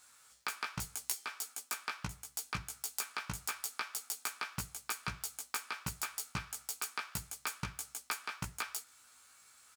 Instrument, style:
drum kit, afrobeat